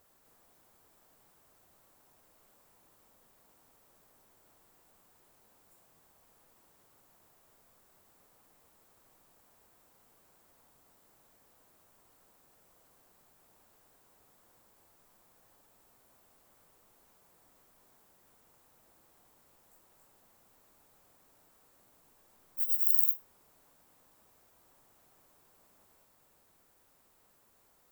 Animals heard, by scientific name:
Platycleis affinis